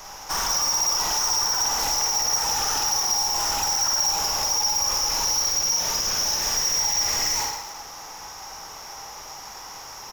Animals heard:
Black-faced Antthrush, Green Ibis, Piratic Flycatcher, Thrush-like Wren